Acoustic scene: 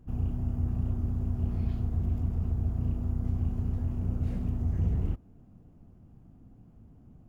bus